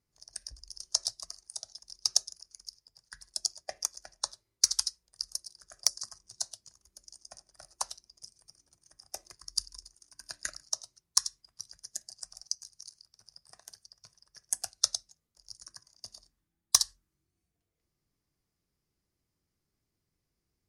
014 - Sisor switch keyboard.L
Sound of a cougar scissor switch keyboard.
computer, keyboard, keystroke, laptop, mouse, noise, office, pc, scissor, switch, tone, type, typing